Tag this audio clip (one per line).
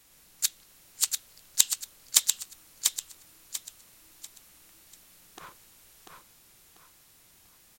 blowing
fire
lighter